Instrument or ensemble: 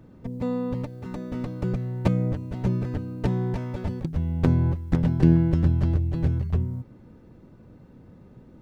acoustic guitar